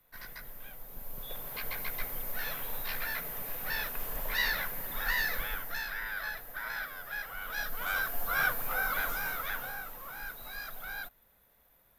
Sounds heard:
gull and seagull, bird vocalization and bird call and bird song, bird, wild animals, animal